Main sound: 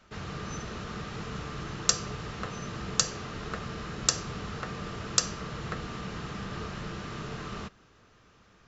valve